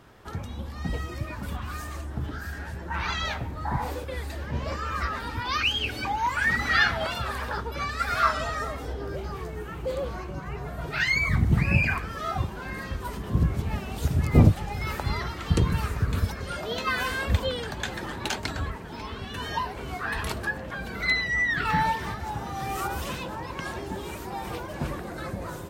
Kids Playing Sound Effect
Hello. Greeting. I went with my daughter in one park and recorded the sound of all children playing. Hope you will enjoy this sound in your project.
children, kid